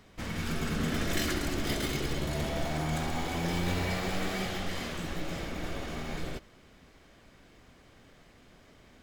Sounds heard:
engine, vehicle